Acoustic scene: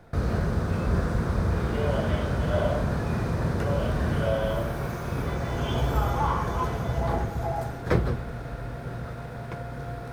subway